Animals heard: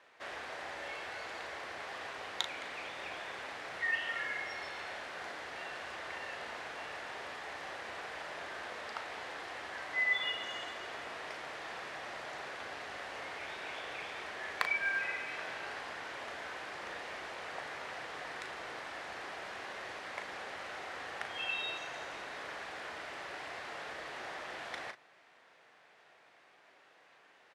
Baltimore Oriole, Wood Thrush